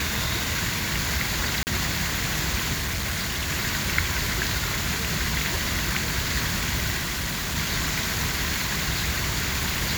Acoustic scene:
park